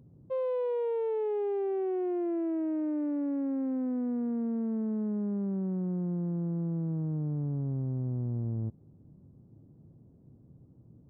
The term, "Pyew!" does not refer to a funky smell. It's a crude way of referring to the sound of a single shot of a ray gun or laser weapon. This is a very long sound effect that beginnings with the highest possible squealing "Pyew!" and very slowly descends to the lowest depths. What you can do with it is limited only to your imagination and creativity.
Every effort has been made to eliminate/reduce hum and distortion (unless intentionally noted).